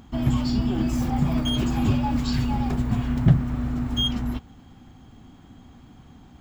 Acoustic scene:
bus